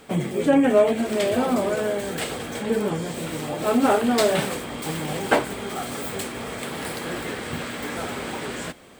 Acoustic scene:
crowded indoor